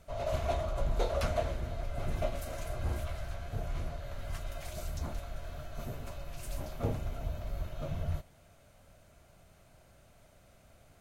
train, toilet, wash, Moscow to Voronezh
WC (toilet) interior washing sounds
rail, rail-road, railroad, railway, train, wagon